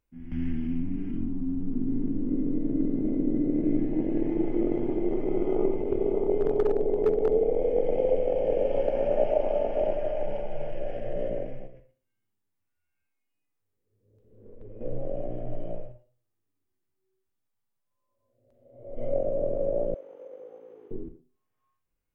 Demon Ghost Groaning 1
Sound of a ghost or demon groaning and moaning. This is a recording of me making a weird sound with my lips and then highly altering it by adding reverb, bass boost, and slowing it down among other things.
creepy, demon, devil, eerie, evil, ghost, ghostly, groan, growl, haunted, horror, howl, howling, moan, nightmare, paranormal, phantom, scary, sinister, snarl, specter, spectre, spooky